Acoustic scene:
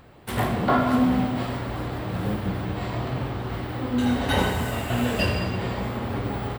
cafe